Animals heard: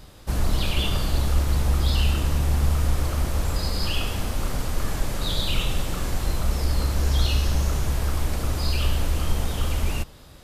American Robin, Black-throated Blue Warbler, Red-eyed Vireo